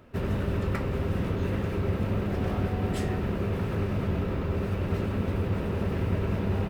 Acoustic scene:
bus